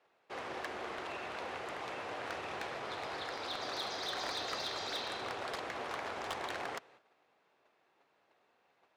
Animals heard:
Ovenbird